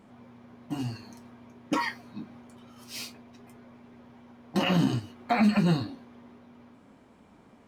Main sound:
throat clearing